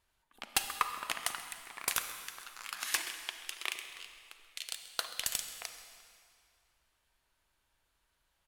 beer can destroy
beer can crumpling. Recorded with zoom h4n internal mic
beer, can, destroy, garbage, rubbish